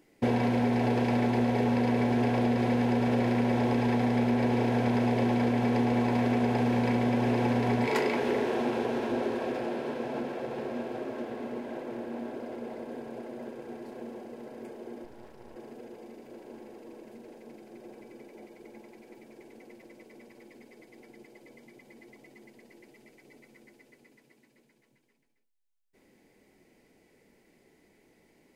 etl exhaust Fan 24-96
An exhaust fan, with on and off switch.
ventilation, electronic, mechanical, motor